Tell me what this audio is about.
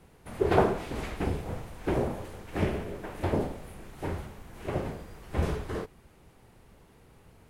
Wood stairs - UCL Main Library
Field recording of people walking up and down the wood stairs in the Main Library. Recorded 4 December, 2012 in stereo on Zoom H4N with windscreen.
academia, bus, bustle, feet, field-recording, Gower-Street, London, noise, traffic, UCL, University-College-London